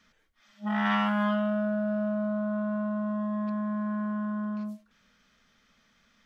Part of the Good-sounds dataset of monophonic instrumental sounds.
instrument::clarinet
note::Gsharp
octave::3
midi note::44
good-sounds-id::1734
Intentionally played as an example of bad-attack-multiphonic